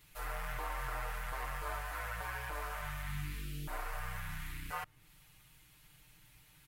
biggish saw synth e e g b 102 bpm-09
biggish saw synth e e g b 102 bpm
electronic, wave, dance, techno, rave, bass, electro, saw, acid, house, dub-step, trance, club, loop, synth